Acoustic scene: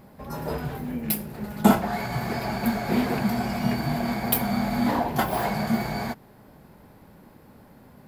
cafe